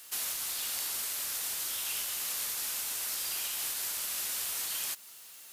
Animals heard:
Red-eyed Vireo